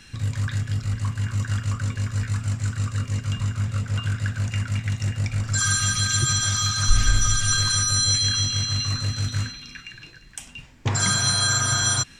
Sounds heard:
coffee machine, phone ringing